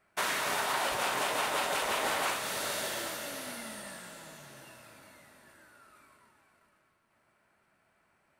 Hand Dryer 9 (hand movement)
Recording of a Hand-dryer. Recorded with a Zoom H5. Part of a pack
Bathroom, Hand, Dryer, Vacuum